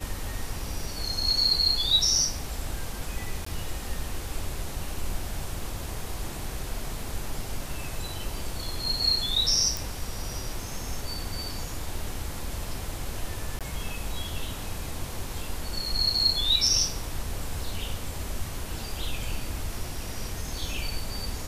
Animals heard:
Black-throated Green Warbler, Hermit Thrush, Red-eyed Vireo